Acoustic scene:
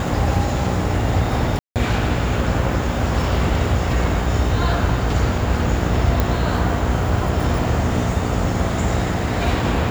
subway station